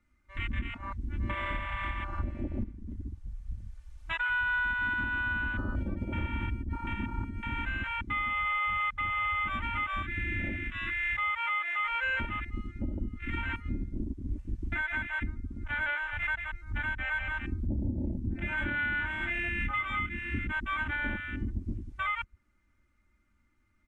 melodica moment 3
instrument, melodica, melody